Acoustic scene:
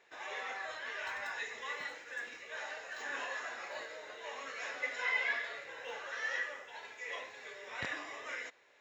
crowded indoor